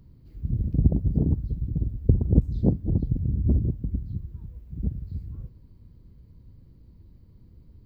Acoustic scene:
park